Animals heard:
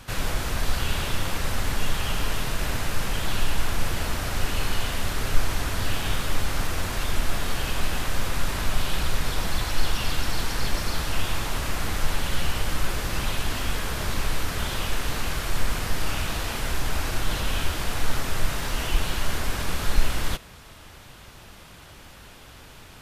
Ovenbird, Red-eyed Vireo